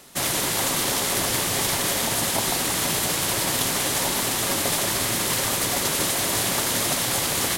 the sound of big stream in the winter mountain forest - rear
big-stream, waterfall, winter-forest, river, field-recording